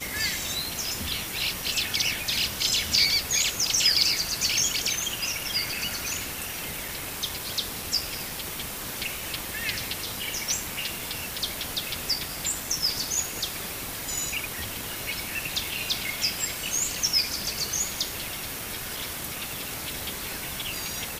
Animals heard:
Gray-backed Camaroptera, White-bellied Go-away-bird, White-browed Sparrow-Weaver